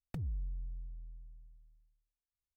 MBASE Kick 06
i recorded this with my edirol FA101.
not normalized
not compressed
just natural jomox sounds.
enjoy !
analog, bassdrum, bd, jomox, kick